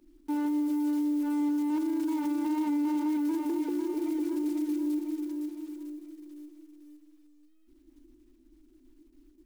Freed-back - 9
Various flute-like sounds made by putting a mic into a tin can, and moving the speakers around it to get different notes. Ambient, good for meditation music and chill.